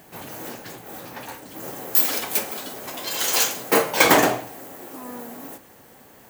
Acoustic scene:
kitchen